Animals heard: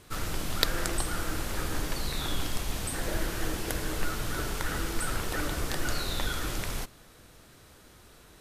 American Crow, Red-winged Blackbird